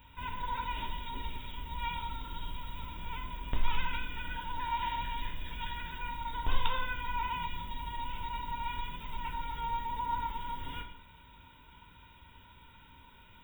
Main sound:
mosquito